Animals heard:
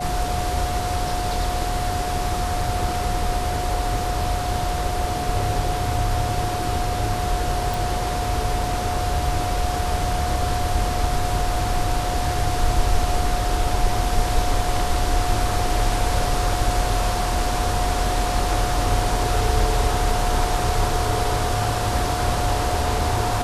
American Goldfinch